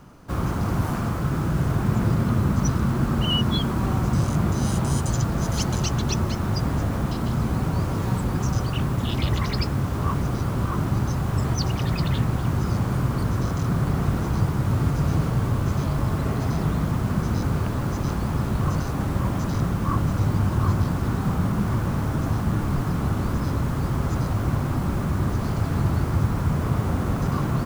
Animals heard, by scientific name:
Gomphocerus sibiricus